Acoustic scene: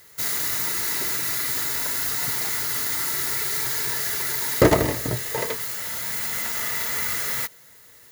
kitchen